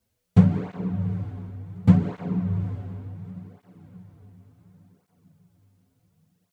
Davul(Greek ethnic instrument) Beat Recorded in Delta Studios. Double Beat.
Effect used: Arena Space designer. (Double Shot)